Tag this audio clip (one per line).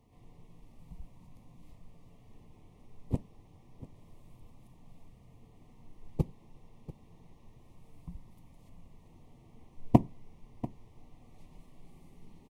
thumps
thud
plop
thump
fall